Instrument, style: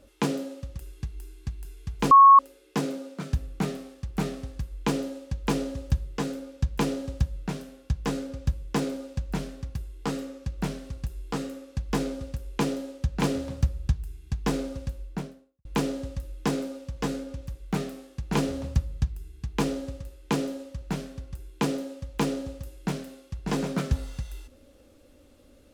drum kit, rock